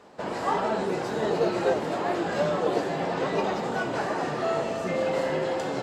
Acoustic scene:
restaurant